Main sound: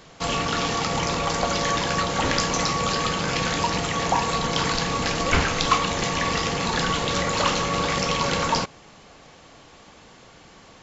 pump